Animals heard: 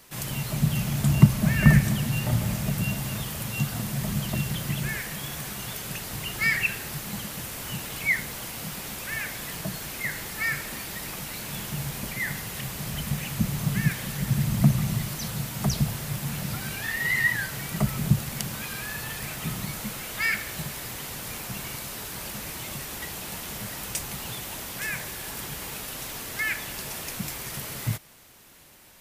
African Black-headed Oriole, White-bellied Go-away-bird